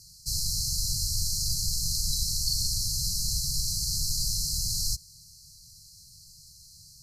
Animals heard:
American Robin, Hermit Thrush